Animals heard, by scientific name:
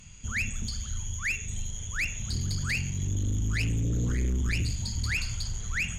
Dendropsophus nanus, Leptodactylus fuscus